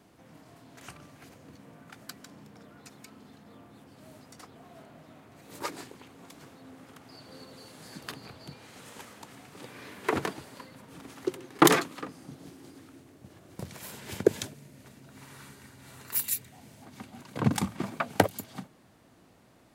Walking along a gravel path on the sea-shore to my car and packing up, there was a house near by, as I turned the mic sideways to fit in the back of the car I could suddenly hear someone inside the house playing the piano, just audible, I paused and listened, then put the gear in the boot while it was running.